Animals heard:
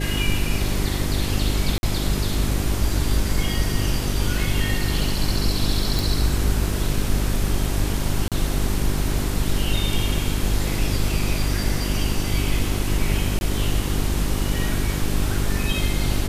Ovenbird, Pine Warbler, Red-eyed Vireo, Rose-breasted Grosbeak, Scarlet Tanager, Wood Thrush, Yellow-rumped Warbler